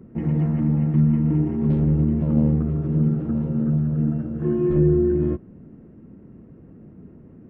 A music by Dead Tubes Foundation.
Created with guitar (Phil Pro) and bass (Cort Action V)
Guitar recorded by Shure PG58 microphone and DIY mic preamp
Bass recorded into PC Line In
Amp used: Fender Champ 5F1 clone (DIY stuff)
Also used DIY booster to overdrive amp
Software phaser, reverse, reverb and delay in postproduction
Software used: Audacity (free)
Some noises made in Audacity in postproduction
background-sound, haunted, anxious, ambient, terror, phantom, bogey, suspense, dramatic, scary, spooky, atmos, terrifying, creepy, Gothic, background, sinister, thrill, drone, scinematic, macabre, weird, nightmare, film, bass